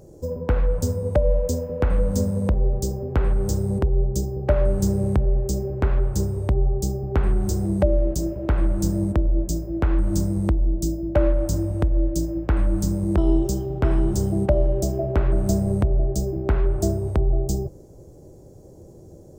Eleonor's will. - Electronic track music.